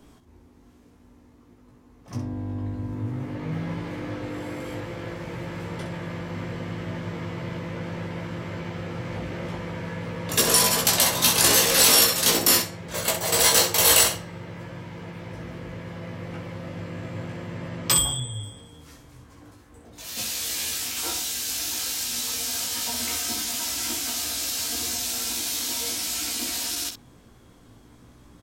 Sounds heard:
cutlery dishes, microwave, running water